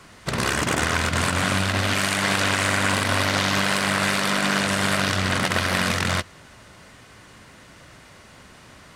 Bf-109 - Daimler-Benz Run-Up
You won't here this sound many other places! This is a Messerschmitt Bf-109E-3 that taxied right next to my location and proceeded to do an engine run-up right next to me. It starts out pretty rough but eventually smooths out.